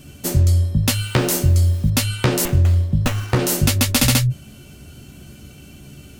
Rock Hard
A Rock Loop Recorded at 220Bpm.
drum, rock, bass